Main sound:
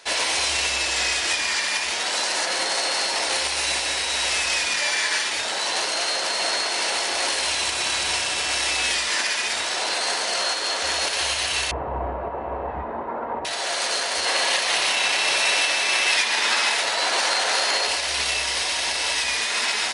power drill